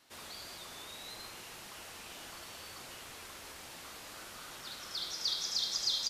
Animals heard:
American Crow, Eastern Wood pewee, Ovenbird